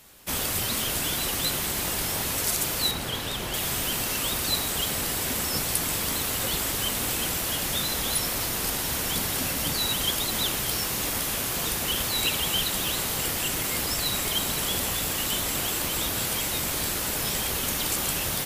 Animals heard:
Red-backed Scrub-Robin